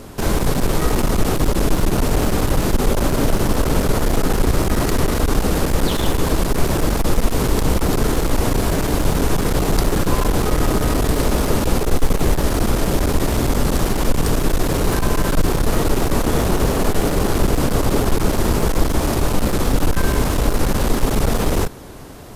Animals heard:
Blue-headed Vireo